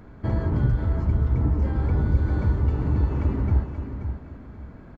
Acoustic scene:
car